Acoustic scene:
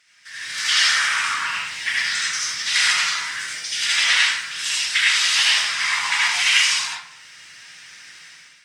restroom